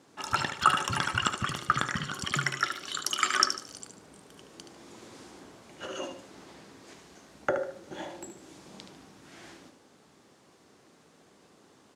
wine pouring 77mel 190213
Pouring liquid from wine bottle into glass.
liquid, wine, pouring, glass